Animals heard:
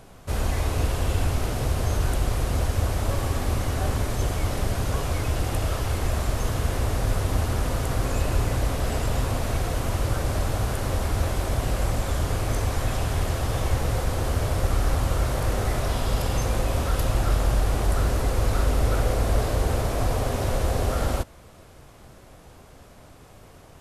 American Crow